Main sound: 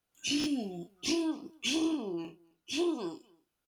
throat clearing